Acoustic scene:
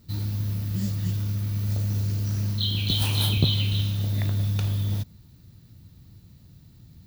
park